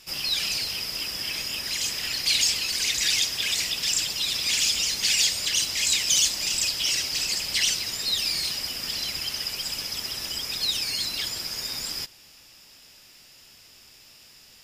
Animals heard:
Rufous Chatterer, White-browed Sparrow-Weaver